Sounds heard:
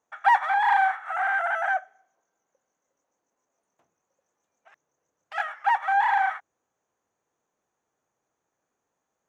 chicken and rooster, fowl, livestock and farm animals and working animals, animal